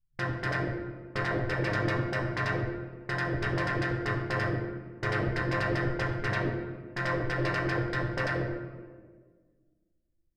Some recordings using my modular synth (with Mungo W0 in the core)
Analog, Mungo, Modular, Synth, W0